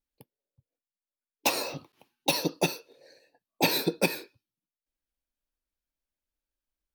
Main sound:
cough